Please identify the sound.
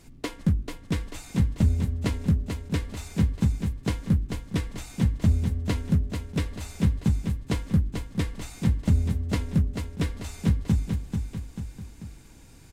Breakbeat 4 you :p
beat, bigbeat, breakbeat